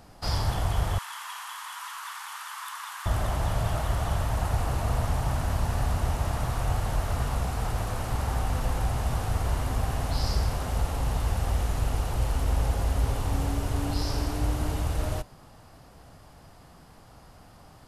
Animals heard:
American Woodcock, Northern Cardinal